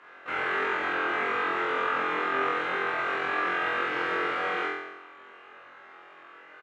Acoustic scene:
street